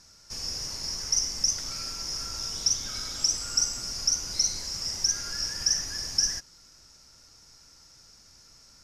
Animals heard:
Black-capped Becard, Dusky-capped Greenlet, Hauxwell's Thrush, Purple-throated Fruitcrow, Thrush-like Wren, White-throated Toucan, Wing-barred Piprites